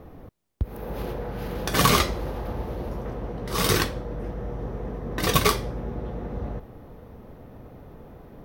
Grater slide
Sliding up and down a cheese grater with a spoon
Cheese, Slide, Grater